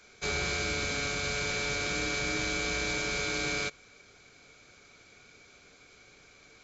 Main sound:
pump